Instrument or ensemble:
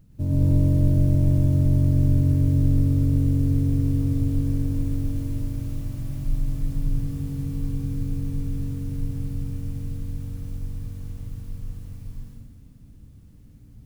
grand piano